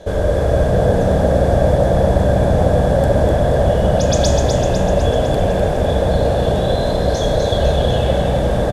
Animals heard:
Veery, Wood Thrush